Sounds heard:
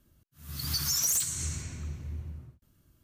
squeak